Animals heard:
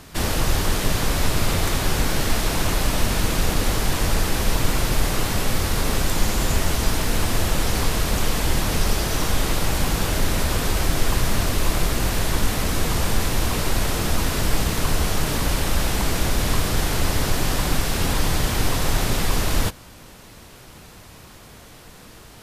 Black-capped Chickadee, Eastern Chipmunk